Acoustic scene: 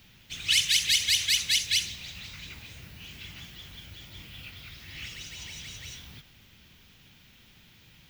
park